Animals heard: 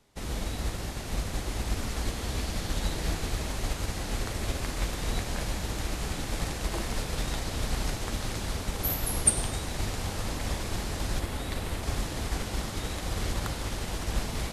Eastern Wood-Pewee